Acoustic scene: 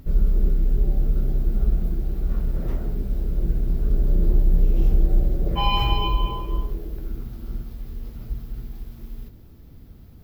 elevator